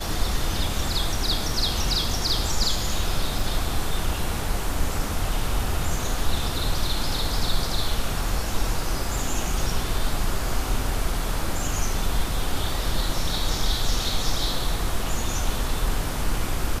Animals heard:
Black-capped Chickadee, Ovenbird